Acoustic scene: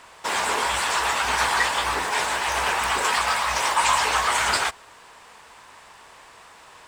restroom